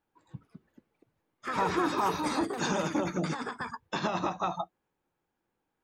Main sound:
laughter